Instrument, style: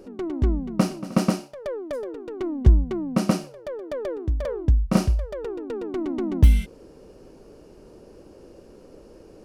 drum kit, rock